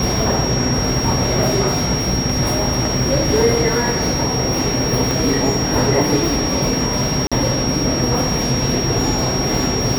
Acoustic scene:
subway station